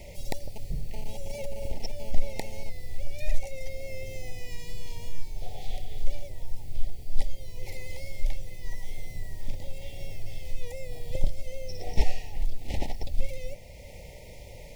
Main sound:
mosquito